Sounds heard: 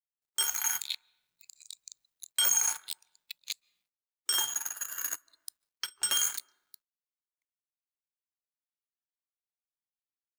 coin (dropping), domestic sounds and home sounds